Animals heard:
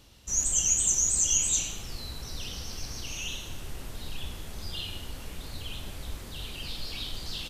Black-and-white Warbler, Black-throated Blue Warbler, Ovenbird, Red-eyed Vireo